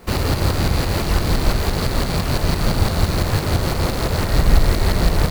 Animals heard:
unidentified bird